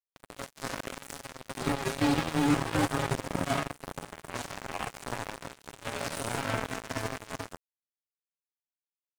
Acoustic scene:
cafe